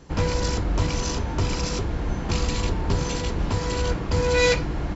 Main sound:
slide rail